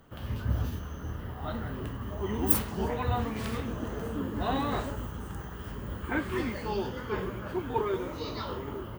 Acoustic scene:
park